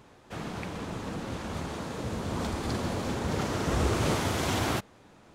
storm sea close
Heavy wind recorded at the coast of western Norway